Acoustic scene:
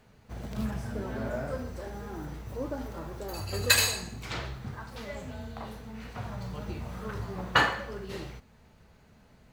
restaurant